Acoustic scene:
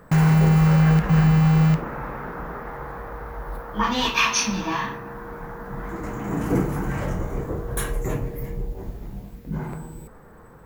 elevator